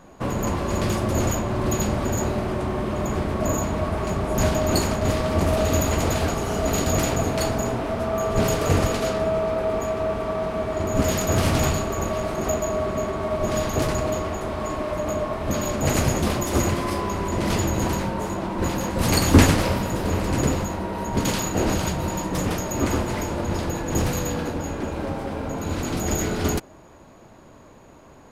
Shaking bus no. 49
A very shaky bus and quite scary ride back home. The sound contains a super-hard shaking internal fittings of the bus, as well as people's chatter, bus stops announcing, door opening-closing etc.
Recorded in hand, no further editing.
noise, transportation, shaking, industrial, engine, ambient, city, trembling, scary, brno, whooshing, bus, interior, vehicle, traffic, ambience, travelin, field-recording